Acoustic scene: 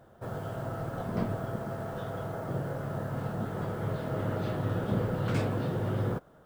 elevator